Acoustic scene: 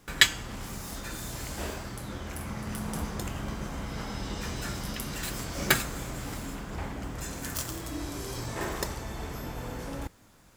restaurant